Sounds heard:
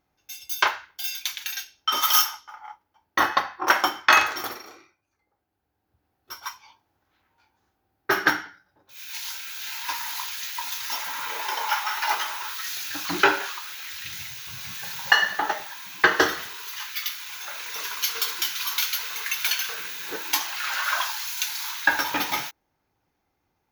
cutlery dishes, running water